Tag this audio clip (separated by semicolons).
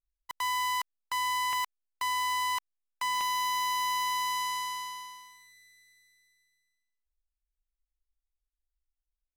audacity; computer; death; doctor; flatline; game; half; heart; hl2; hospital; life; medical; monitor; mono; rate; surgery; tone